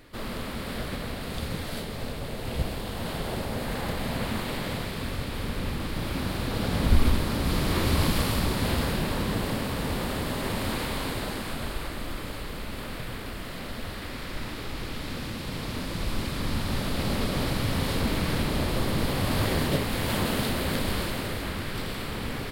porto 19-05-14 quiet to moderate waves on rock beach closer recording
Quiet day, close recording of the breaking waves.
atlantic, beach, binaural, field-recording, ocean, rock, sand, sea, sea-side, spring, storm, surf, tide, water, wave, waves, wind